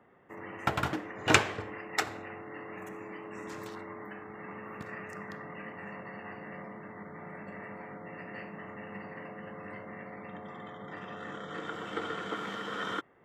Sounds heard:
coffee machine